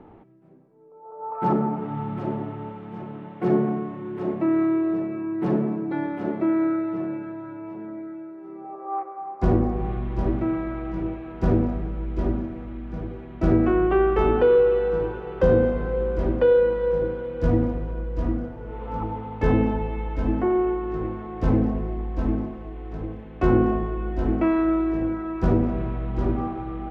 "sad Waltz" piano track and orchestra.
Sounds:Ableton live,kontakt sampler,yamaha piano.
433hz, Ableton, ascending, cinematic, dramatic, film, filmmusic, finale, interlude, intro, kontakt, melancholic, movie, orchestra, orchestral, original, outro, piano, repetition, sad, slow, soundtrack, strings, track, viola, Waltz, yamaha